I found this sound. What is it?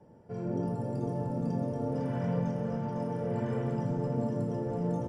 Soundscape Breathless 01
Made with Roland Jupiter 80.
soundscape, synth, atmospheric